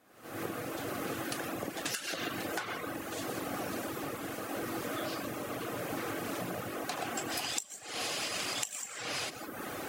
streetlife workers 1
Workers in the facade of a building (Barcelona). Recorded with MD Sony MZ-R30 & ECM-929LT microphone.
street, workers